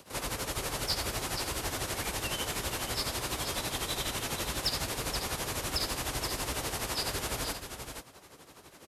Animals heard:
Eastern Phoebe